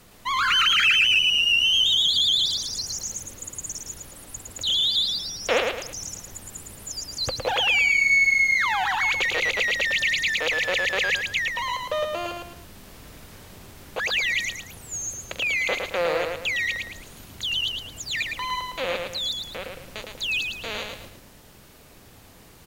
Me playing on my crackle-box I made myself. Recorded on a cheap mic. 3.47 min of nice Samples. You need to cut by yourself.